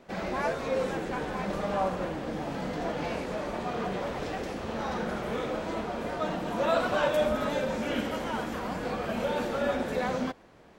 airport lounge waiting area busy Havana, Cuba 2008